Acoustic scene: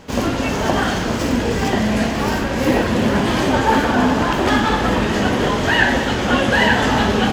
crowded indoor